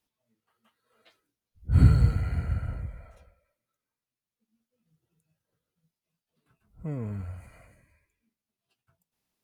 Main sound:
sigh